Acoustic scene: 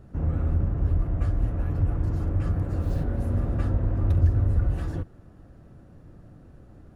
car